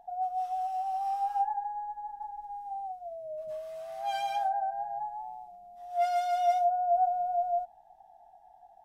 Jules' Musical Saw no voices
My old friend Jules Lawrence popped round to provide the voice for Poniros the evil ringmaster in 'Dream Girl' Episode 4 of Ad Astral podcast, and also brought his musical saw for some spooky sound effects as a backdrop to a freakshow. This version has had our voices edited out.